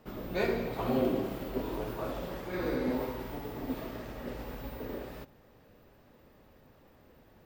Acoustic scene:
elevator